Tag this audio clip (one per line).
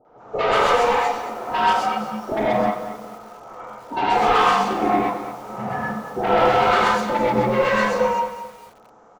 bridge
cable
contact
contact-mic
DYN-E-SET
Golden-Gate-Bridge
metal
steel-plate
wikiGong